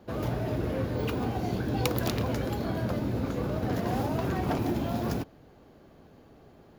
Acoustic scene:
crowded indoor